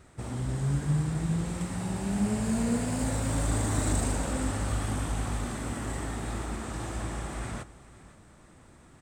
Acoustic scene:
street